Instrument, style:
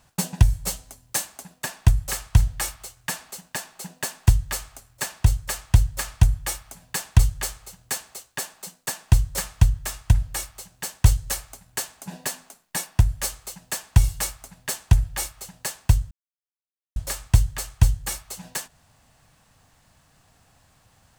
drum kit, neworleans